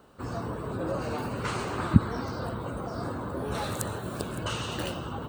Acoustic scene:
park